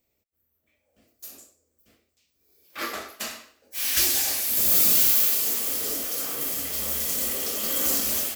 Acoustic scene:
restroom